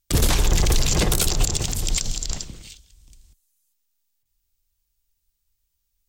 Wooden Ship Break
Here is a simulated wooden ship colliding sound I made up
Recorded with Sony HDR-PJ260V then edited with Audacity